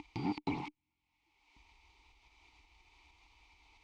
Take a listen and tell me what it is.
a speaking educational toy run through a homemade bit-crushing and pith-shifting effects box. VERY lo-fi (because I like that sort of thing)